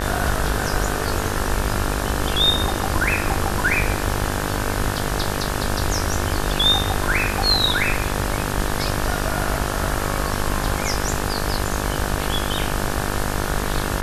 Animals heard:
Slate-colored Boubou, White-browed Robin-Chat